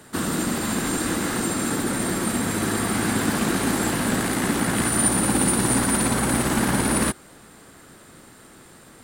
EuroCopter AS350B3 take-off
helicopter, take, EuroCopter, off